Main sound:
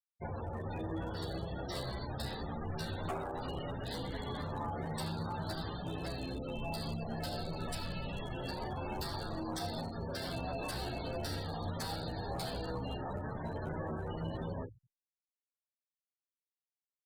horn honk